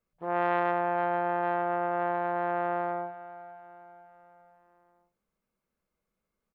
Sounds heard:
brass instrument, musical instrument, music